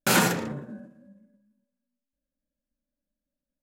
Recording of an air conditioner being hit with a soft stick. Recording made with an Olympus LS-11.